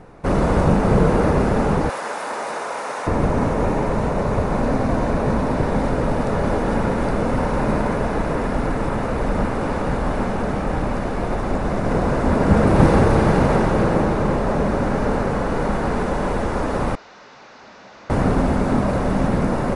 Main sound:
waves